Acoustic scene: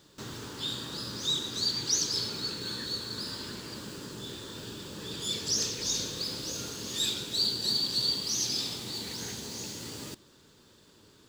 park